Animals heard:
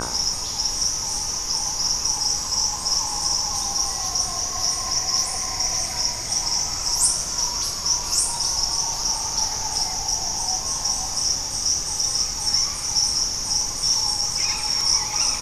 Black-faced Antthrush, Green Ibis, unidentified bird